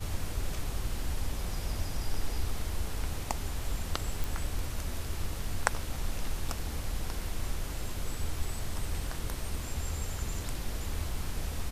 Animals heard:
Golden-crowned Kinglet, Yellow-rumped Warbler